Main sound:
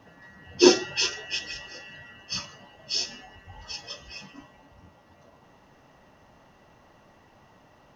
sniff